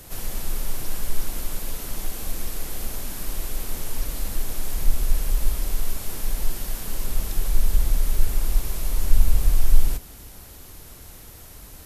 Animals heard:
unidentified bird